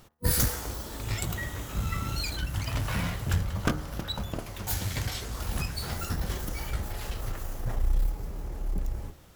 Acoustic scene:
bus